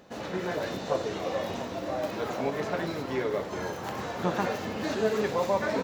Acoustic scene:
crowded indoor